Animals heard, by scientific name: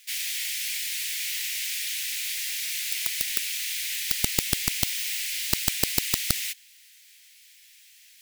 Metaplastes ornatus